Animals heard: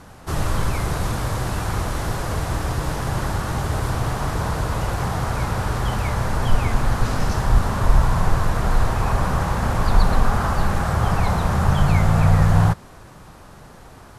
American Goldfinch, Gray Catbird, Northern Cardinal